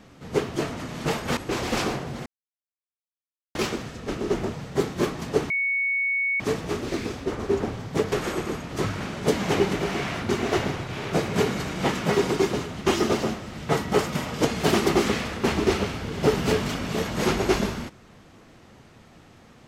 13.10.2010: freight train field recording send to me by one of my Sound City project fans. recording made on Romana Dmowskiego street in Poznan.